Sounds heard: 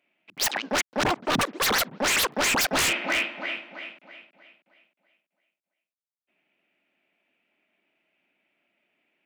scratching (performance technique), musical instrument, music